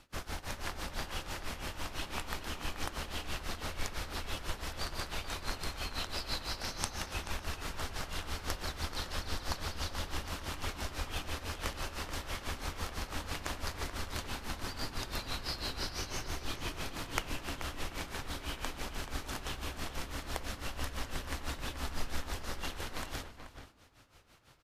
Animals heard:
Black-throated Blue Warbler, Eastern Wood pewee, Ovenbird, Red-eyed Vireo